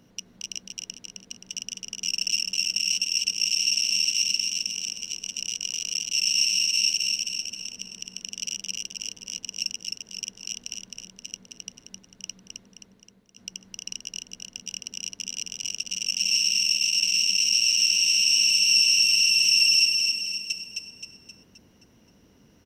Geiger Tick Erratic
A Geiger counter ticks erratically.
Radiation Detector: Mazur Instruments PRM-9000 (analogue ticking)